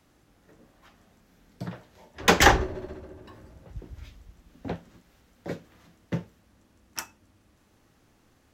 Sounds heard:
door open close, footsteps